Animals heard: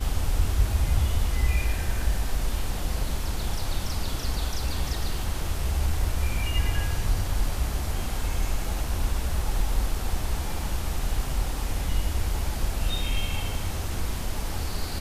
Ovenbird, Pine Warbler, Wood Thrush